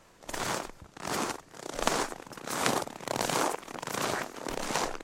footsteps boots heavy crunchy squeaky snow
crunchy, boots, snow, heavy, squeaky, footsteps